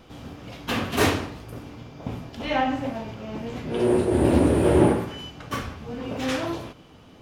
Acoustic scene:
restaurant